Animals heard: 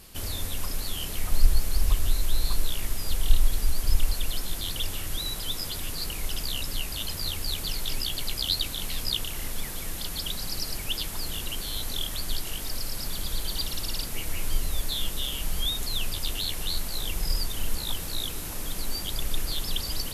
Eurasian Skylark, Hawaii Amakihi